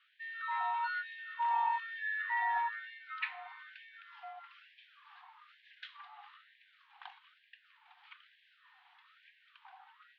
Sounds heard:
musical instrument, music